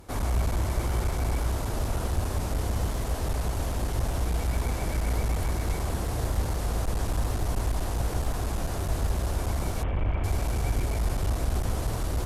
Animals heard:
White-breasted Nuthatch